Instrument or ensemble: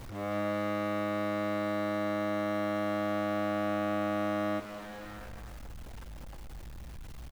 accordion